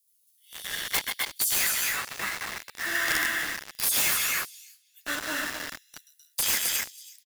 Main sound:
sneeze